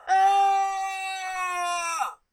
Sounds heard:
screaming, human voice